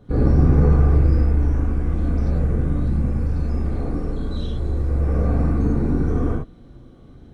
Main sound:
helicopter